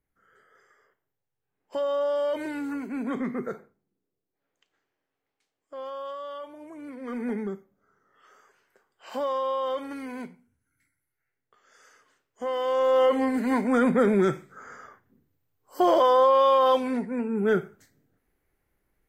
Old mans scream